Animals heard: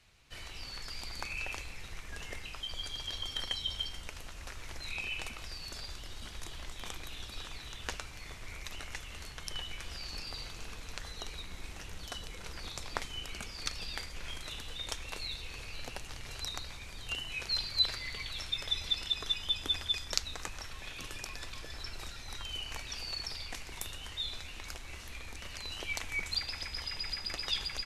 Apapane, Iiwi, Omao, Red-billed Leiothrix, Warbling White-eye